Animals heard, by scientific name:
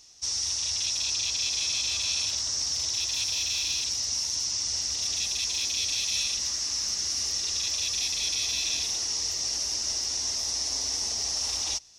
Thopha saccata